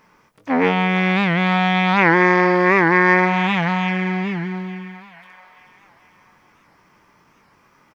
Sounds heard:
wind instrument and woodwind instrument, musical instrument, music